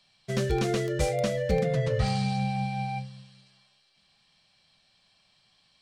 A short musical segment that could be used as a success sound or to denote the ending of the level of a child's game.